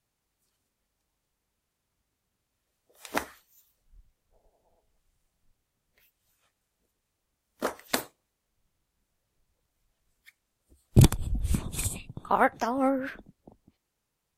Just when I fall on the floor...
fall, falling, floor